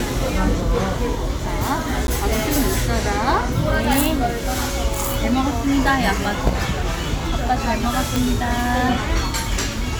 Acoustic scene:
restaurant